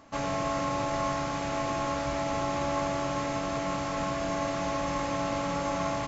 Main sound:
fan